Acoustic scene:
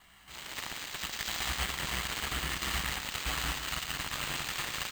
elevator